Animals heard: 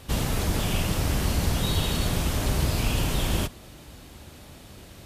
Ovenbird, Red-eyed Vireo